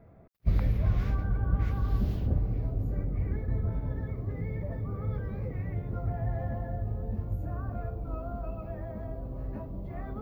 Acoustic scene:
car